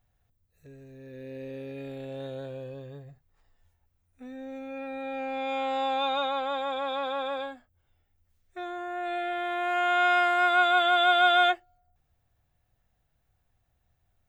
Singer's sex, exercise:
male, long tones